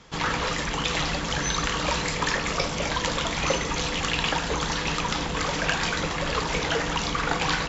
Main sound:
pump